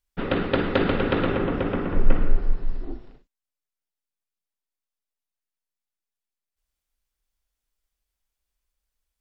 Door creaking 03 2
close, closing, clunk, creak, creaking, creaky, door, handle, hinge, hinges, lock, open, opening, rusty, shut, slam, slamming, squeak, squeaking, squeaky, wood, wooden